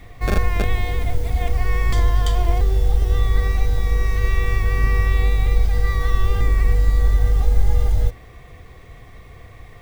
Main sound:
mosquito